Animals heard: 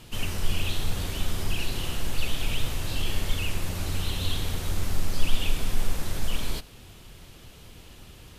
Red-eyed Vireo